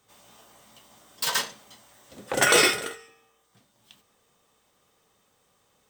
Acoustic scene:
kitchen